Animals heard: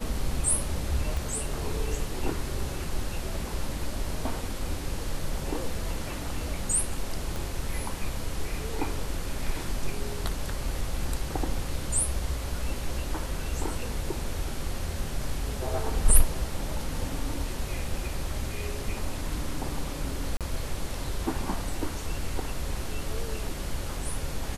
Chestnut-capped Brushfinch